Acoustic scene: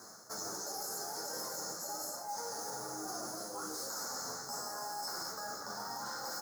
crowded indoor